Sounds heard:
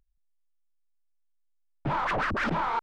scratching (performance technique), musical instrument, music